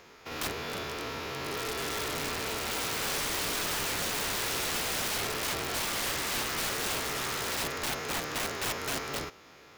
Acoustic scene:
kitchen